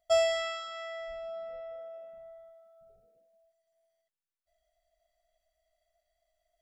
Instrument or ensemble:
harpsichord